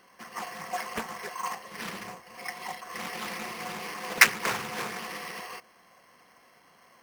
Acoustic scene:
kitchen